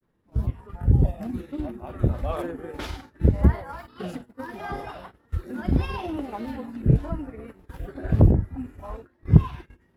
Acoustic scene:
park